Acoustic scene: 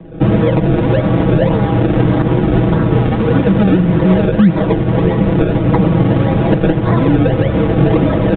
restaurant